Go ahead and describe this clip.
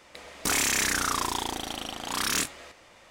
lip oscillation
sound made with my lips
dare-19, lip, oscillation